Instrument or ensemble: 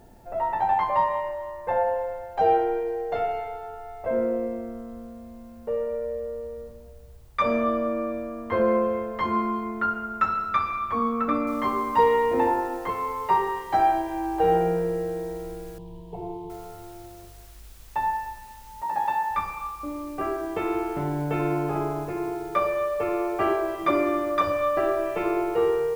solo piano